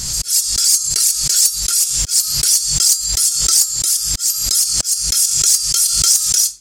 Knife Sharpening2
LM49990, EM172, vegetables, Primo, chef